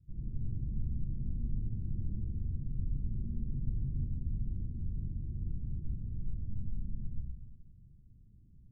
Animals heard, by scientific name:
Physalaemus albonotatus